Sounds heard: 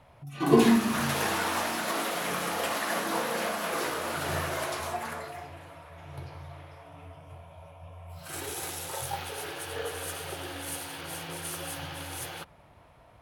running water, toilet flushing